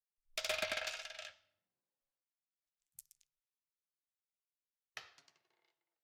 Various sounds of screws.
Recorded with Oktava-102 microphone and Behringer UB1202 mixer.
screw, metal